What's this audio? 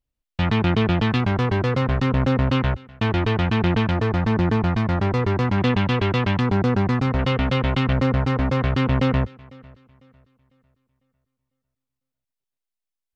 This was made by me as a level up sound effect. It can also be used for exciting moments or other important events in videos or video games. It has two tracks, one at a much faster tempo, and the second at a much slower tempo.
game, gaming, level, power, video, sifi, up, synth